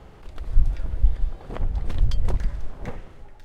Opening umbrella (bar)
Opening of a big umbrella outside the bar. Also we can hear the wind moving the umbrella.